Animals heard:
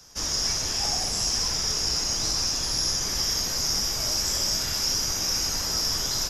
Russet-backed Oropendola, unidentified bird